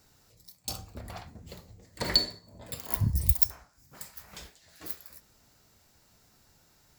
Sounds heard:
door open close, footsteps